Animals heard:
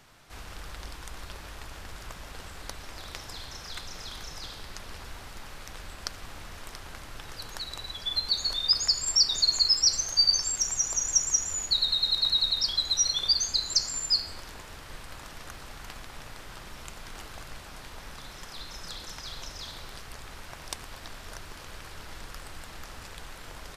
Ovenbird, Winter Wren